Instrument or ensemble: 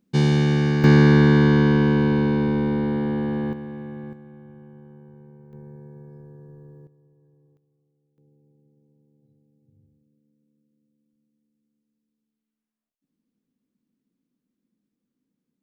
harpsichord